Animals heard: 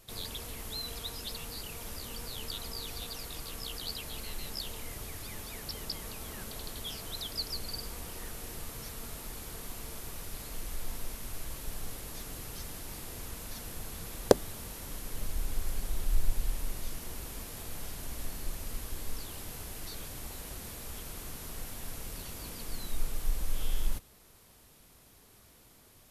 Eurasian Skylark, Hawaii Amakihi